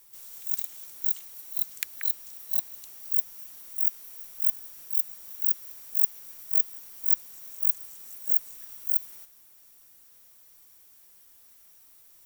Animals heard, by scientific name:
Metrioptera saussuriana